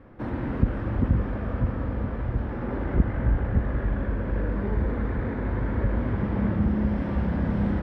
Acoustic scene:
street